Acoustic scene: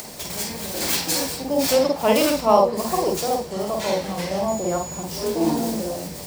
restaurant